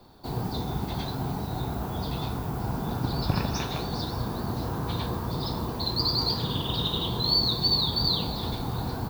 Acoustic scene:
park